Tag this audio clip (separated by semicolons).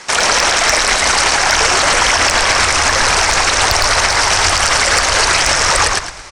river; shallow; stream; traffick